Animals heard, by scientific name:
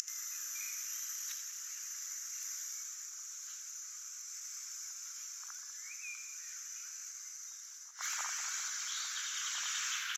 Tibicina haematodes